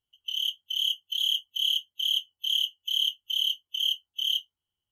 Wasn't going to happen at first, but God blessed me with getting to record crickets fairly close to my Samson C03U microphone. By the way, they were in the basement of my house.